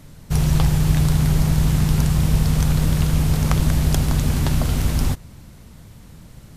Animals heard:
Winter Wren